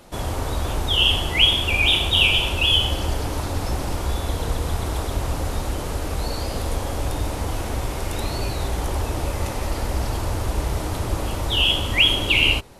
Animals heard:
Scarlet Tanager